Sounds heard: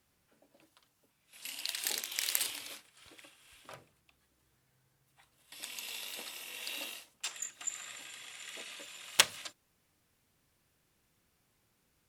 footsteps, window open close